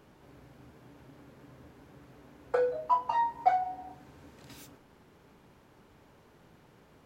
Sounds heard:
phone ringing